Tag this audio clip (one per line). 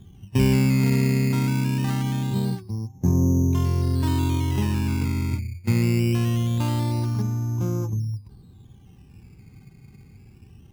Arpeggio
Guitar
Picking
Recording